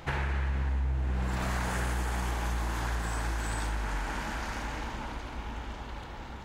Car Passby's on wet road.
Recorded with Sound Devices 722 and Sennheiser MKH20/30 in MS.
Converted to XY.